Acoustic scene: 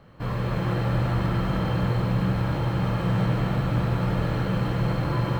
elevator